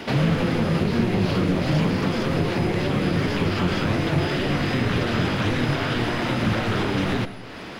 shortwave layered
this sample started a 6 tracks recorded from various places across the shortwave bands. each was adjusted for level prior to mixing in Audacity. A small amount of bass-boost is applied as well as some compression. one channel has been offset in time about 1 second. Icom IC706, Zoom H4.
radio, shortwave